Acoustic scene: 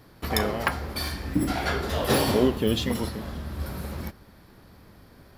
restaurant